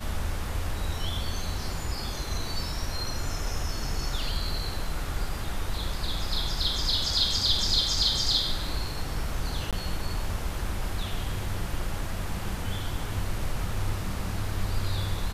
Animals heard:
Black-throated Green Warbler, Blackburnian Warbler, Blue-headed Vireo, Eastern Wood pewee, Ovenbird, Winter Wren